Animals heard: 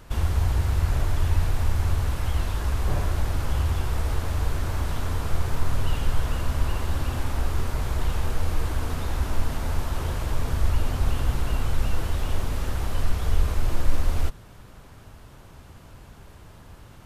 Tufted Titmouse, Yellow-bellied Sapsucker